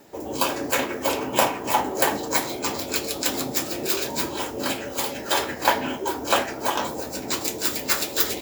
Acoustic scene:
restroom